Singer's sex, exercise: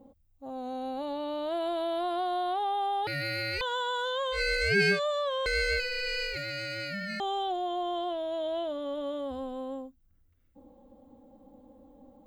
female, scales